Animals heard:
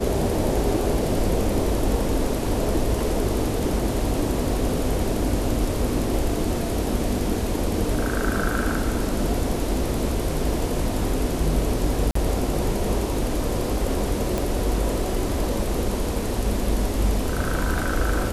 Downy Woodpecker